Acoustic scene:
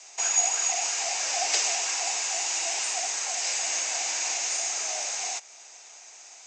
street